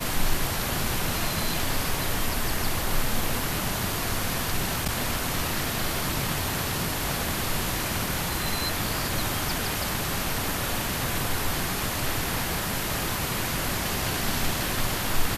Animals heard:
White-crowned Sparrow